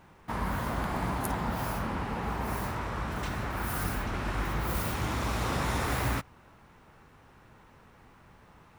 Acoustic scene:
street